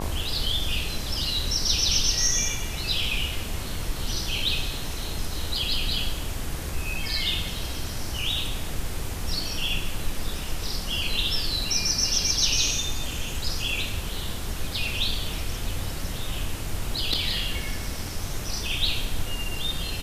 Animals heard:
Black-throated Blue Warbler, Hermit Thrush, Ovenbird, Red-eyed Vireo, Wood Thrush